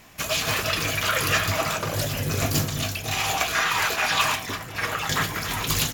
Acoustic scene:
kitchen